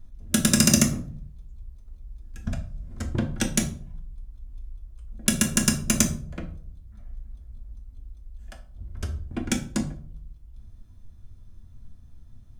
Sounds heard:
motor vehicle (road), vehicle